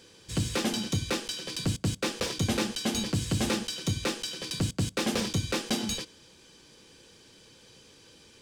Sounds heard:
drum kit, percussion, musical instrument, music